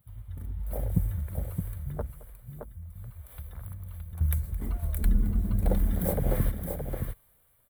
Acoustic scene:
car